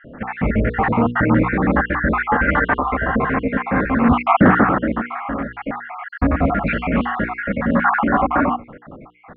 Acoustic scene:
crowded indoor